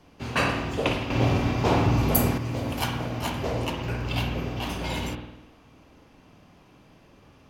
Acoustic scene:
restaurant